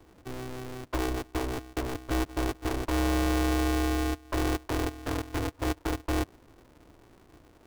bass guitar.skankified.